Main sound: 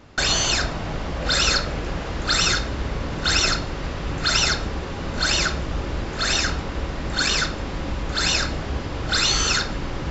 slide rail